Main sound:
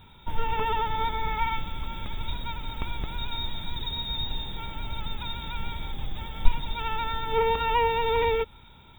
mosquito